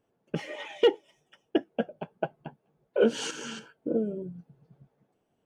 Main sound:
laughter